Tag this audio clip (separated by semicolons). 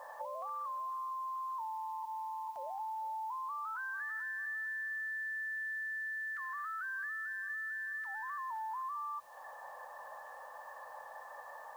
adventure; after; bright; cheerful; comes; game; happy; harmony; journey; meadow; movie; positive